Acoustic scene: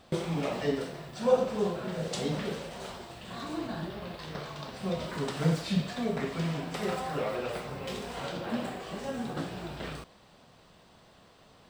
crowded indoor